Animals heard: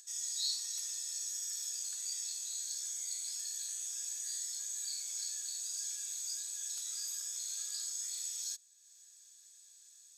Black-billed Thrush, Buckley's Forest-Falcon, Long-billed Woodcreeper, Rufous-fronted Antthrush